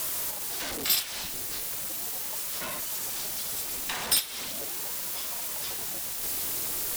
Fork Onto Table
A fork being placed onto a wooden table. Recorded using a Neumann KM185 and a Sound Devices 552.
cutlery, fork, hits, knife, metal, spoon, table, wooden